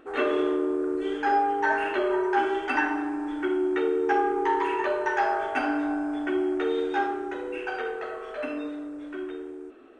Slow music box
horizontal-localization, sound-localization, out-of-head-localization, dummy-head, front-back-localization, test, 3D, binaural, localization, binaural-imaging, headphones